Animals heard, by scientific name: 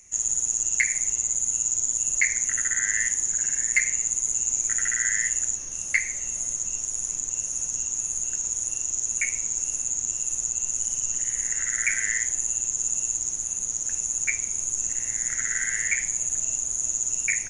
Pithecopus azureus